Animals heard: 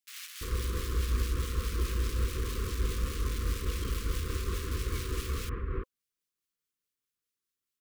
Red-eyed Vireo